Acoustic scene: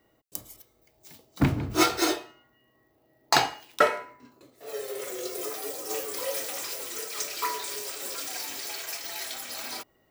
kitchen